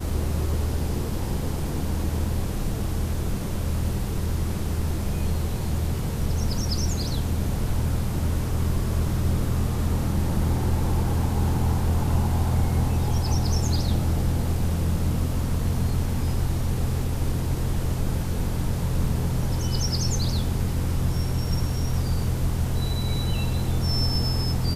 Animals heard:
Black-throated Green Warbler, Dark-eyed Junco, Hermit Thrush, Magnolia Warbler, White-throated Sparrow